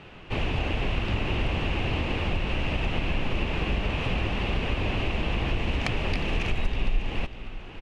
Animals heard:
Blue Jay